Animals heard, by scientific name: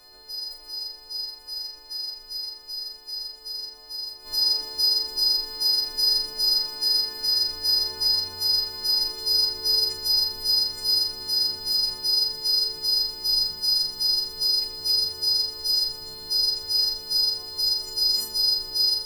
Gryllus campestris